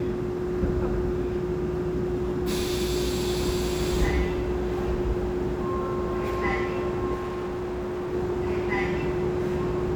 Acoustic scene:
subway